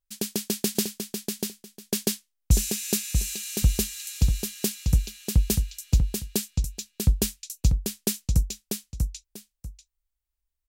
50's rock n roll beat 808 drum sound
A 1950's Rock n' Roll Beat similar to that used by Elvis using an 808 drum sound with no effects added.
n, roll, rock, 808, snare, beat, elvis